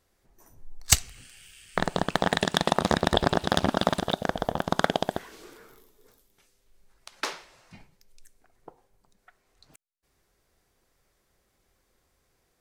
Taking a hits from the bong. Recorded with Neumann KMR 81 + Nagra Ares BB+ at 15cm.